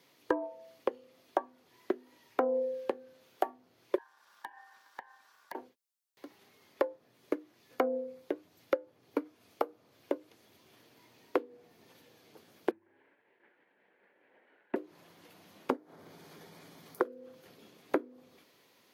Individual hits and slowly played rhythms on bongo drums. Recorded at home on a smartphone - that should explain the background noise.
bongo, bongos, drum, drums, latin, martillo, percussion